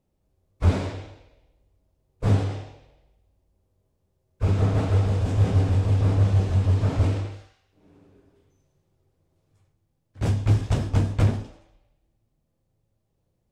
190318 pounding banging wood door close distant, mono, KMR82i
Pounding on sliding door from different perspectives, foley. Neumann KMR82i.
bang, door, knock, pound